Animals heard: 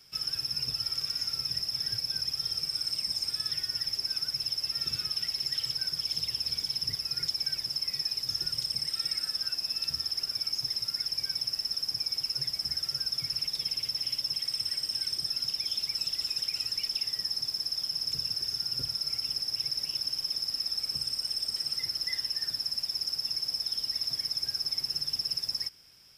Red-chested Cuckoo